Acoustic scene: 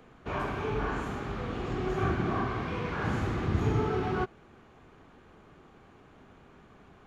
subway station